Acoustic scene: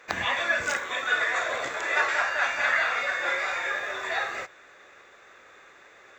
crowded indoor